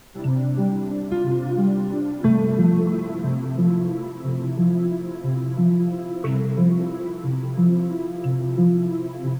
Ambient guitar X1 - Loop mode.
Synths: Ableton live,S3,Kontakt,Yamaha piano.